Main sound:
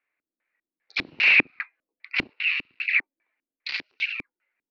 sigh